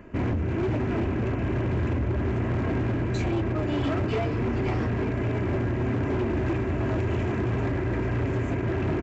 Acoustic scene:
subway